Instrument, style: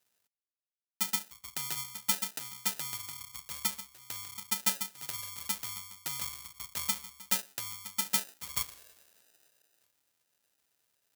drum kit, pop